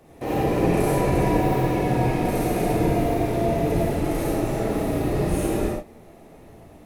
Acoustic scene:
subway station